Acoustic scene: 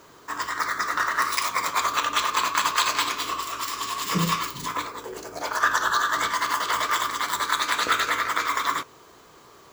restroom